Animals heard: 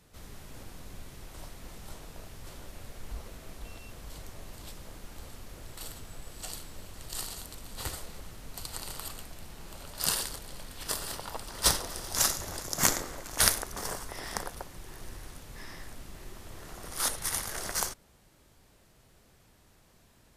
Blackpoll Warbler